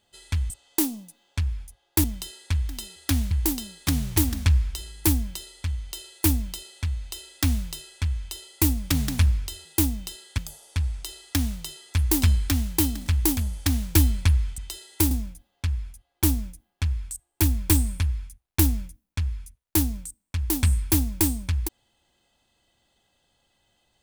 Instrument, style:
drum kit, rock